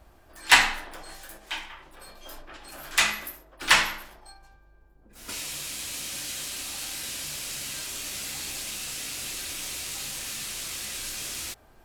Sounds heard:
door open close, phone ringing, running water